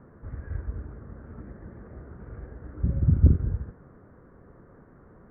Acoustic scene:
residential area